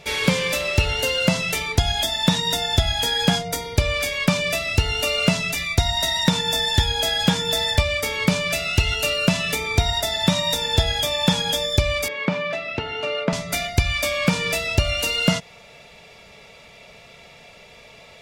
Loop Little Big Adventure 05
A music loop to be used in fast paced games with tons of action for creating an adrenaline rush and somewhat adaptive musical experience.
battle, game, gamedev, gamedeveloping, games, gaming, indiedev, indiegamedev, loop, music, music-loop, victory, videogame, Video-Game, videogames, war